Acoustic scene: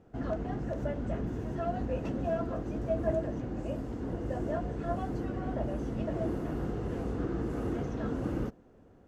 subway